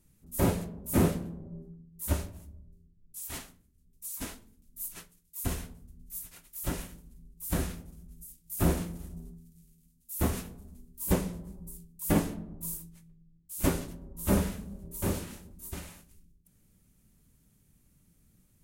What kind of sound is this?
spray fire bursts 1
Field-recording of fire using spray-can with natural catacomb reverb. If you use it - send me a link :)